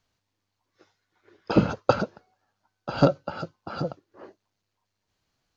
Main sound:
cough